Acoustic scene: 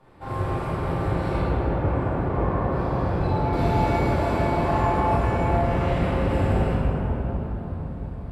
subway station